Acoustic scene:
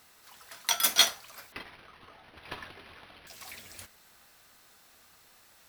kitchen